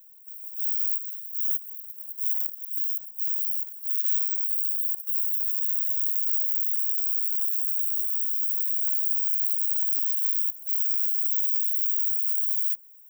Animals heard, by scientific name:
Roeseliana roeselii